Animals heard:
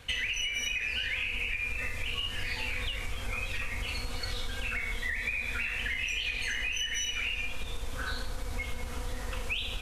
Iiwi, Red-billed Leiothrix